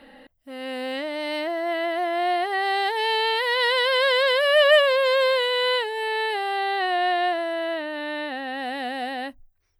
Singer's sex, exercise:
female, scales